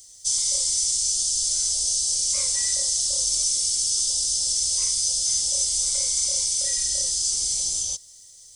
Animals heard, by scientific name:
Boana albopunctata, Boana lundii